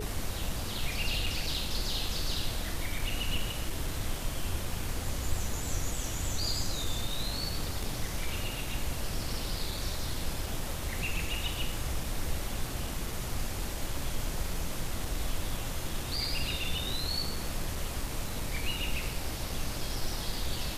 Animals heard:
American Robin, Black-and-white Warbler, Chestnut-sided Warbler, Eastern Wood pewee, Ovenbird, Yellow-rumped Warbler